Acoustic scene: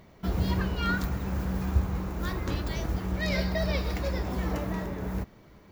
residential area